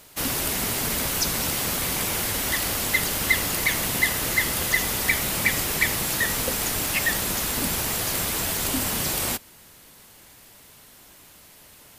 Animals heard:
Red-fronted Tinkerbird